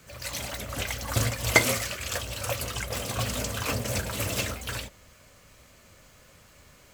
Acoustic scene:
kitchen